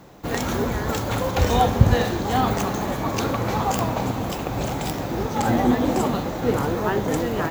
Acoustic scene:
park